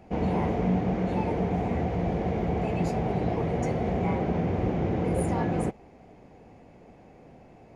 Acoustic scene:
subway